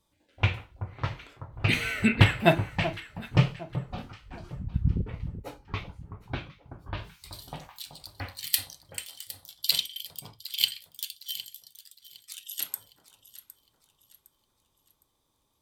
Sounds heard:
footsteps, keychain